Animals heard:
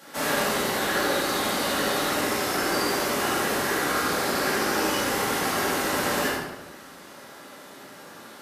Black-throated Green Warbler, Northern Parula, Ovenbird